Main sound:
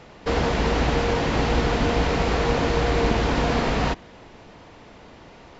fan